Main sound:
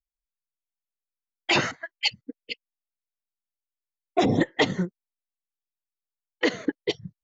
cough